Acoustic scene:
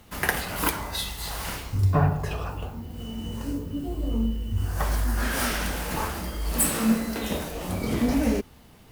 elevator